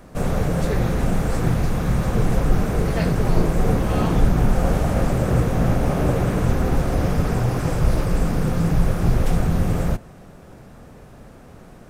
Tramway and Subway (Metro) Ride in Vienna, Austria
Inside Tramway (along Ringstraße) and Subway (Metro) in Vienna, Austria. It starts on the Ringstraße street in front of the Vienna State Opera with an incoming tramway, doors opening, getting onboard. Inside there are people chatting, 2 stops with announcements, then leaving tramway at a metro station, outdoor traffic noise, elevator sounds, subway platform ambience (U3 Volkstheater), an incoming subway, and a short subway ride with announcement (U3 Neubaugasse), ambience, then leaving subway. XY recording with Tascam DAT 1998, Vienna, Austria
Inside, Voices, Tramway, Traffic, Vienna, Crowd, Announcements, Stereo, Cable-Car, Field-Recording